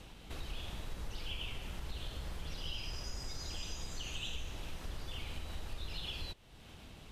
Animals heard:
Black-and-white Warbler, Black-throated Blue Warbler, Dark-eyed Junco, Red-eyed Vireo